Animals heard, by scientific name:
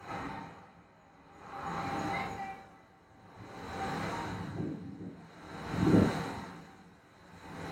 Ornebius kanetataki